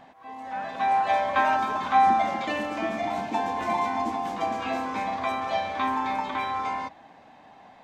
Harp player from Peru playing a popular tune before starting the parade at the Berlin Carnival of Cultures May 2010(Karneval der Kulturen). Zoom H2